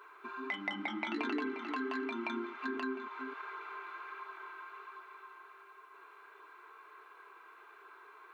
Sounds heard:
marimba and xylophone, mallet percussion, percussion, musical instrument, music